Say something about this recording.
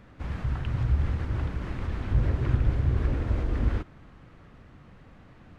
Synthetic Thunderstorm
A thunderstorm, synthesized in Ableton using basic subtractive synthesis and sample manipulation.
Ableton, rain, rainstorm, storm, synthesis, thunder, thunder-storm, thunderstorm